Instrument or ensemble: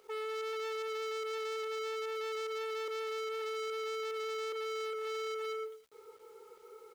baroque tenor recorder